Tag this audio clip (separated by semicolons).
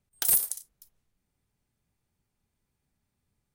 coins; videogame